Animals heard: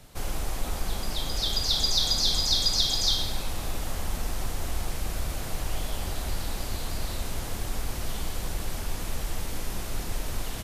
Blue-headed Vireo, Ovenbird